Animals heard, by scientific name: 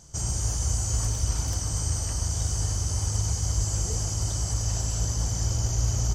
Neotibicen canicularis